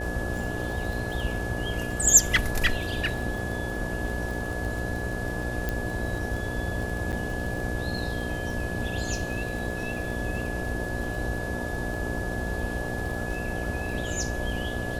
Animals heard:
American Robin, Eastern Wood-Pewee, Scarlet Tanager, Tufted Titmouse